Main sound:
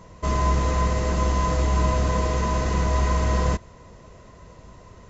fan